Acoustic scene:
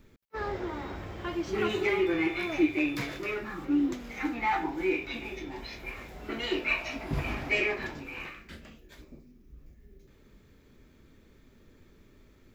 elevator